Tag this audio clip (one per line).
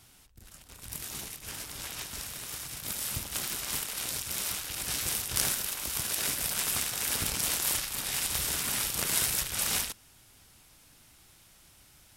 mercado
saquinho-pl
stico
plastic
sacola-pl